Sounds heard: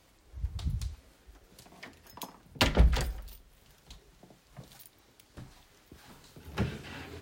door open close, footsteps, wardrobe drawer open close